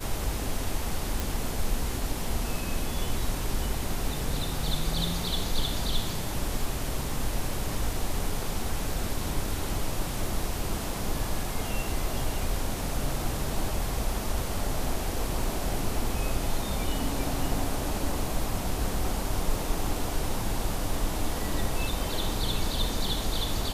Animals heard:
Hermit Thrush, Ovenbird